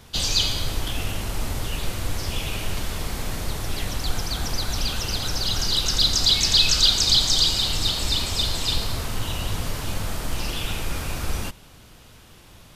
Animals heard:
Ovenbird, Red-eyed Vireo